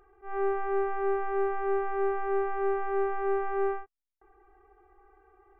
Warm Horn G4
An analog synth horn with a warm, friendly feel to it. This is the note G in the 4th octave. (Created with AudioSauna.)
synth, warm, horn, brass